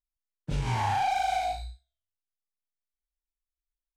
PUT ON THE BRAKES! Outer world sound effect produced using the excellent 'KtGranulator' vst effect by Koen of smartelectronix.
fx, horror, sci-fi, sound